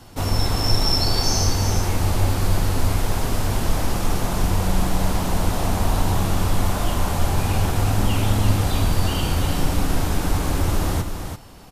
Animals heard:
Black-throated Green Warbler, Ovenbird, Scarlet Tanager